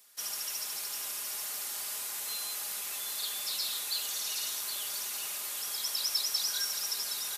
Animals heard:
Green-tailed Towhee, MacGillivray's Warbler, Mountain Chickadee, Mountain Quail, Western Tanager